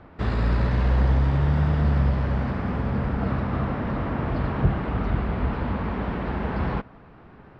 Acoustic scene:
residential area